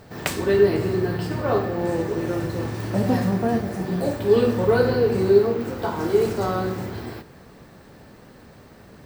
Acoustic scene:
cafe